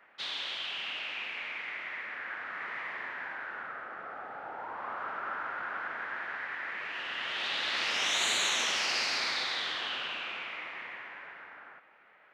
Sound created for the Earth+Wind+Fire+Water contest
Recorded from a dusty synth sound, the Juno 106 (patch B58).
I have played a little melody inspired by a song from a band very related to the contest :)
The sound was then processed by a high end reverb.
The result is a synthetic sound of wind.
Wind = a melody in a vintage synth